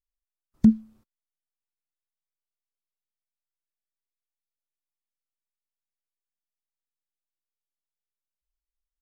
OWI CorkedBottle
cork being pulled out of a bottle
cork, ping, plop, pop, popping